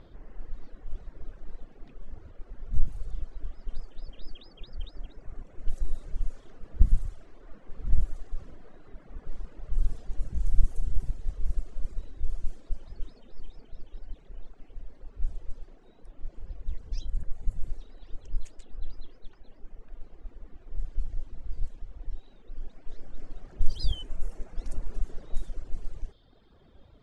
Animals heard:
Eurasian Skylark, Hawaii Amakihi, Warbling White-eye